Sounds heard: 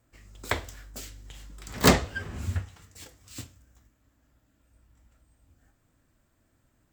footsteps